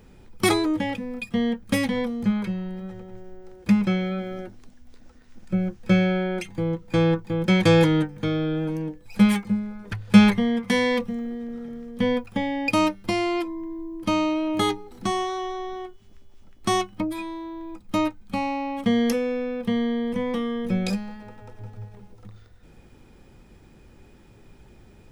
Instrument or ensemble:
acoustic guitar